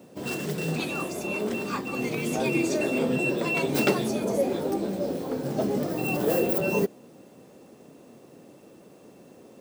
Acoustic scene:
crowded indoor